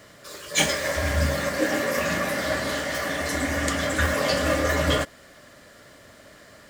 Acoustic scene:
restroom